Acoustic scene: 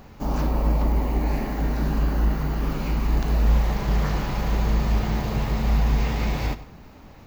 street